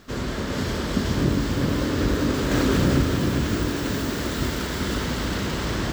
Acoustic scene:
street